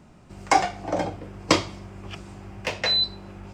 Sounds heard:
coffee machine